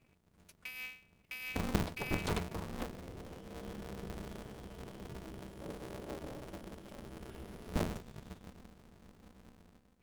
opening tailgate
sound of autmatic minivan tailgate opening